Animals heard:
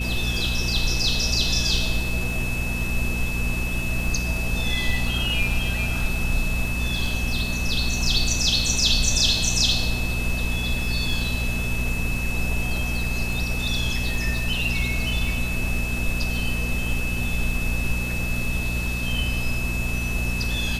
Blue Jay, Hermit Thrush, Indigo Bunting, Ovenbird